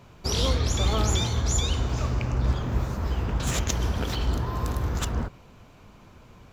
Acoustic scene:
park